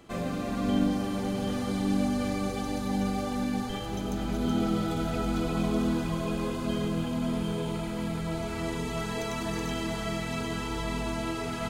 Mysteric Milkyway
I think I caught a sound that represents a space documentary, the mysteries of the universe, which is both comforting and a little chilling. Enjoy your meal.